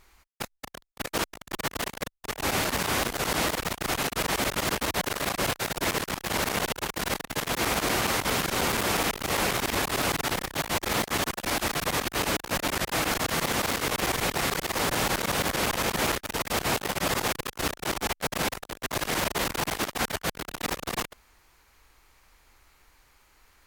Intermittent radio interference
interference, noise, radio, broadcast, communication, violation